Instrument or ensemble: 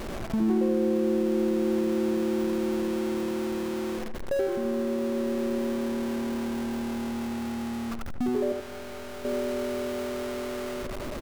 electric guitar